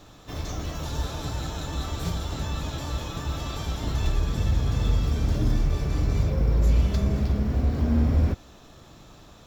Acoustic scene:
bus